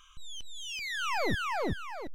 This sound was created with a Buzz machine called Sinus. It was created by Snapper4298 for our entry for the first collab dare.
This sound was incorporated in the piece early on and on a certain section, running through a delay echo, it reminded me of seagull cries. Which led me to later include a stretched seagull sound in the piece.
sinus, bleep, Buzz, harsh, synthetic, electronic, simple